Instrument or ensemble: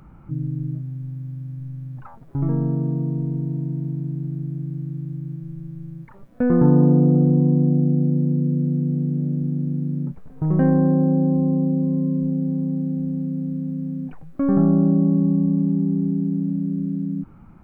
electric guitar